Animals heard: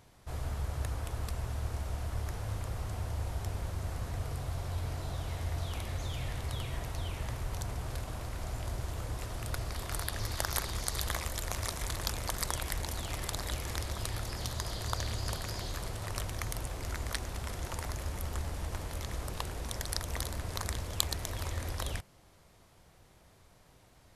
Northern Cardinal, Ovenbird